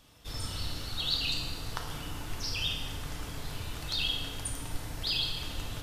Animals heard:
Indigo Bunting, Red-eyed Vireo